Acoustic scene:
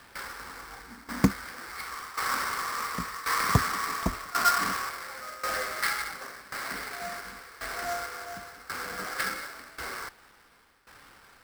cafe